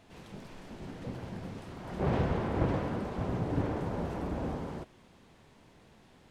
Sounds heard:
thunder, rain, water, thunderstorm